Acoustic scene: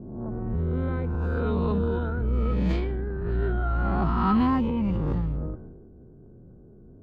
car